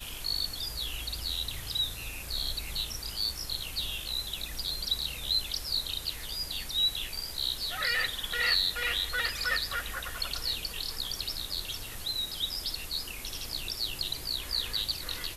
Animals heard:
Erckel's Francolin, Eurasian Skylark